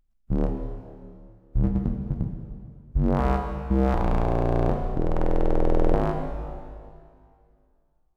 an output from a home made pure data bass generator patch